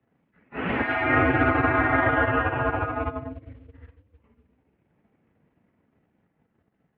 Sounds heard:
bowed string instrument, musical instrument, music